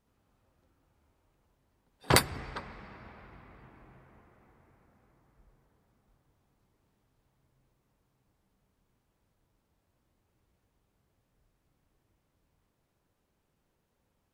Old door lock in the Noirlac Abbey, Bruere Allichamps, France. Lots of natural reverb, echo, delay and acoustics.
Acoustics, Delay, Echo, France, Lock, Noirlac-Abbey, Reverb, Thalamus-Lab